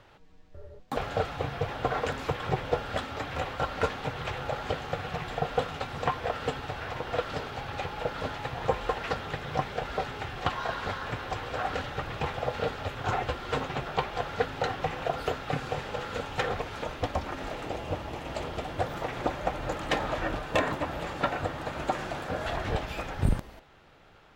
I recorded this sound back in 2002. An escalator where the floor was scrapping the ground as it went into the ground.
moving, srcapping